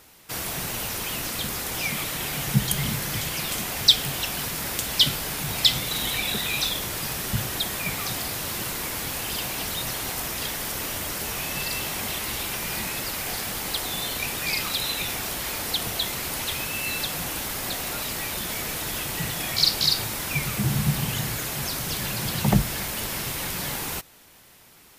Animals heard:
Kenya Rufous Sparrow, Scarlet-chested Sunbird